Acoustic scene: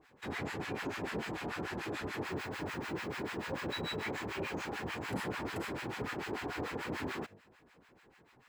subway station